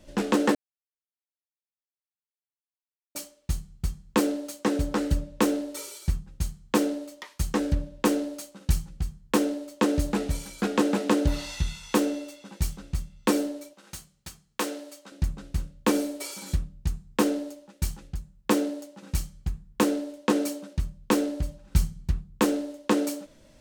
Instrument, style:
drum kit, funk